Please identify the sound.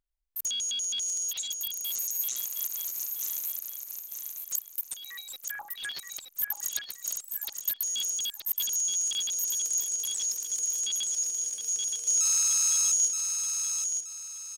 a sound forge experiment gone awry: this is the mutant offspring